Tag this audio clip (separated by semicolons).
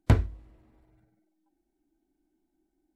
field-recording; smash; wood